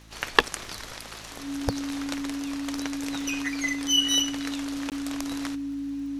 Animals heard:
Iiwi